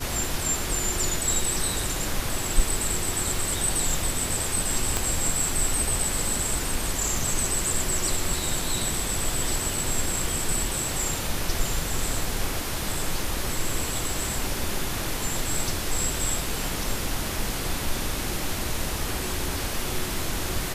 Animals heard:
Golden-crowned Kinglet, Mountain Chickadee, Red-breasted Nuthatch, Yellow-rumped Warbler